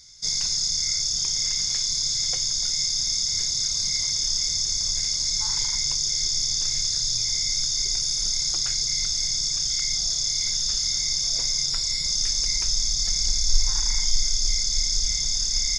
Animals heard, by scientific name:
Boana albopunctata, Physalaemus cuvieri